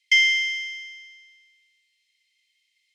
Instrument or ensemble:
clavisynth